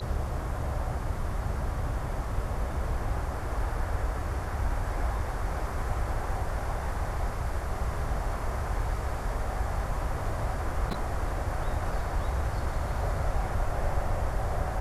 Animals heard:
American Goldfinch